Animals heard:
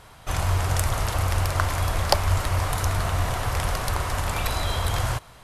Wood Thrush